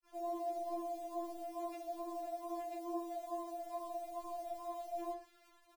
death sound1
horror-effects, horror-fx